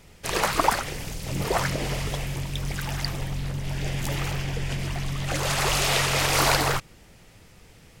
Tropical Island
Recorded on the beach of Athuruga, Maldives with boats chugging past and an Asian Koel occasionally calling in the background.
sea, shore, waves, gentle, asian, coast, maldives, nature, field-recording, coastal, ocean, tropical, surf, call, island, water, seaside, sand, beach, bird, wave, koel